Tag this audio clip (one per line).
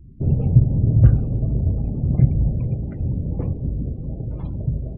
noise
nuclear
rain